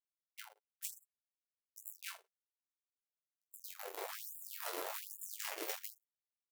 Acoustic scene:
elevator